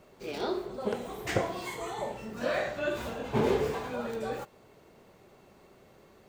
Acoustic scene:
cafe